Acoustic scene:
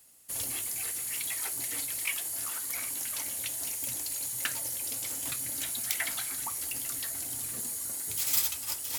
kitchen